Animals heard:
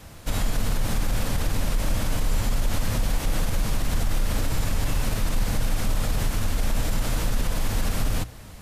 Hermit Thrush